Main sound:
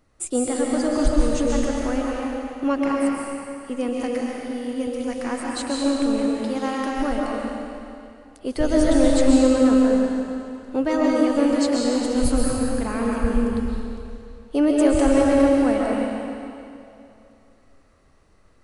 rooster crow